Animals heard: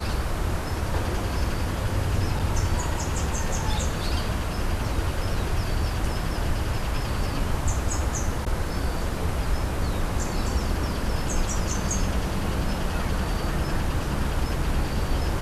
Orange-fronted Parakeet, Rufous-capped Warbler